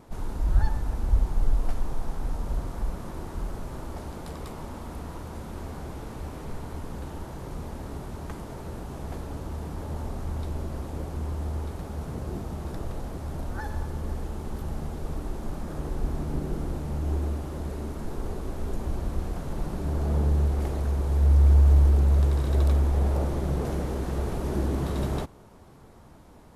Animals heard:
Canada Goose